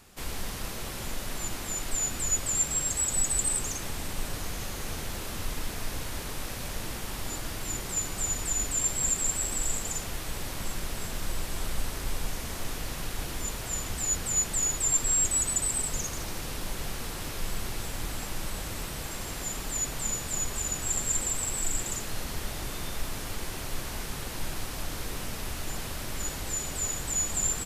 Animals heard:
Golden-crowned Kinglet, Mountain Chickadee